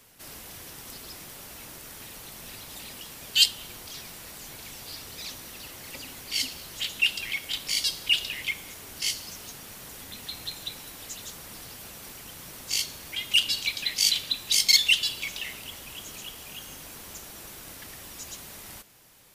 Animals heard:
African Gray Flycatcher, Fork-tailed Drongo, Gray Wren-Warbler, Yellow-breasted Apalis